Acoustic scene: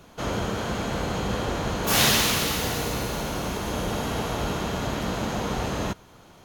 subway station